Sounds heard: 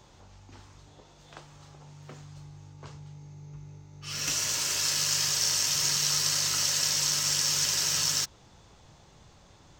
footsteps, running water